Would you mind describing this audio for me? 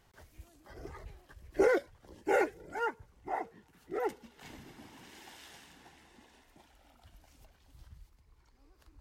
Dog bark with echo and splash
A dog barks loudly with an echo. Followed by a splash.
dog-bark, dog-echo